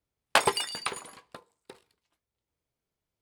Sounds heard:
glass